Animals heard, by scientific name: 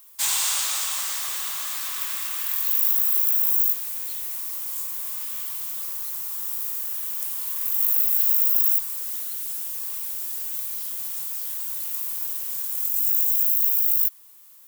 Metaplastes ornatus